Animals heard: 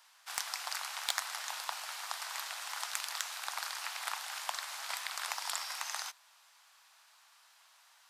Black-throated Green Warbler